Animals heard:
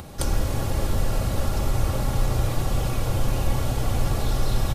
Mourning Warbler